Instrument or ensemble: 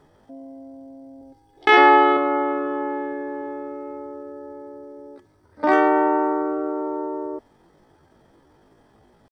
electric guitar